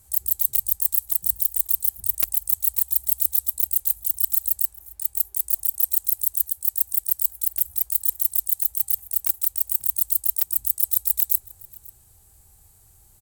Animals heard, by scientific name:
Decticus verrucivorus